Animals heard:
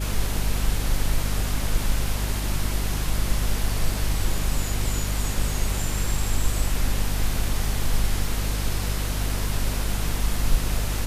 Golden-crowned Kinglet